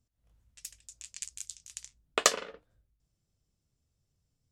dice roll wooden table 2
two dice being rolled onto a wooden table top
wooden, dice, table, roll